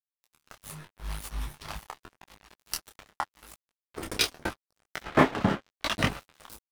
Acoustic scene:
kitchen